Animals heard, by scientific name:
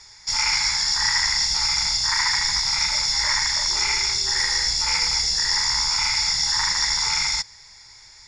Boana albopunctata, Boana lundii